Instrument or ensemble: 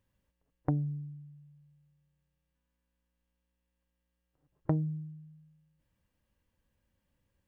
electric guitar